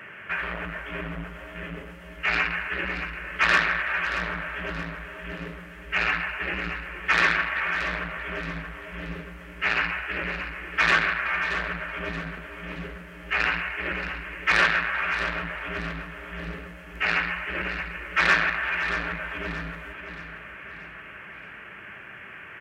Creepy Industrial Loop created by processing a oneshot snare drum hit.